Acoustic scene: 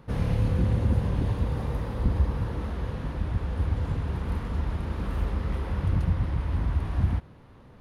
street